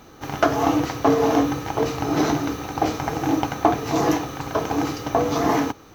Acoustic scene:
kitchen